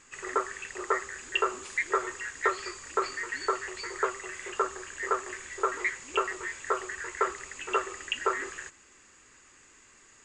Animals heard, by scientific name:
Boana faber, Dendropsophus minutus, Sphaenorhynchus surdus